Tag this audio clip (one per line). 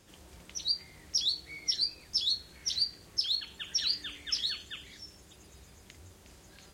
forest
nature
wildlife
birds
spring
insects
chirps
field-recording
usi-pro
chiloe